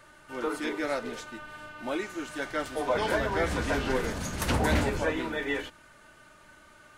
Moscow subway train ride - interior ambience - Kaluzhsko-Rizhskaya subway line XY mics
Moscow subway train ride - interior ambience, people talking, intercom announcements, some guy trying to sell some books to passengers.
Made with Roland R-26's built-in XY mics.
announcement, field-recording, subway, train